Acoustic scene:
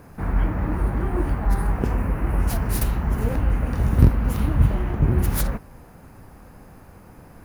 residential area